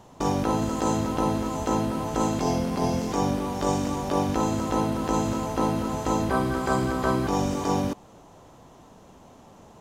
Cass 011 A 4thMonth Loop02
While looking through my old tapes I found some music I made on my Amiga computer around 1998/99.
This tape is now 14 or 15 years old. Some of the music on it was made even earlier. All the music in this cassette was made by me using Amiga's Med or OctaMed programs.
Recording system: not sure. Most likely Grundig CC 430-2
Medium: Sony UX chorme cassette 90 min
Playing back system: LG LX-U561
digital recording: direct input from the stereo headphone port into a Zoom H1 recorder.
Amiga500, cassette, Loop, Sony